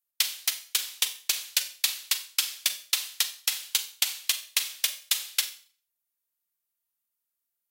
Tight open/close hi-hats in an 8th-note pattern.
110bpm, drumloop, hihat